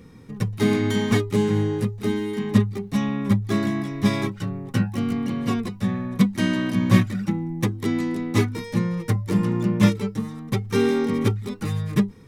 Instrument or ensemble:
acoustic guitar